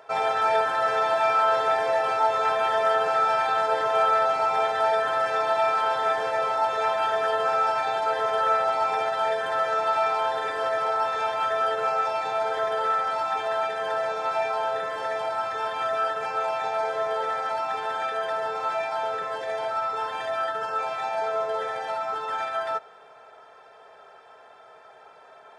A layering of 100 piano mayor C-chords appregio.
100, appreggio, keyboard, mayor, piano